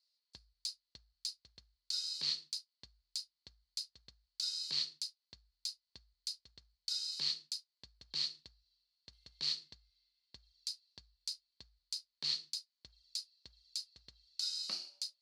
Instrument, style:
drum kit, funk